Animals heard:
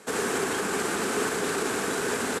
unidentified bird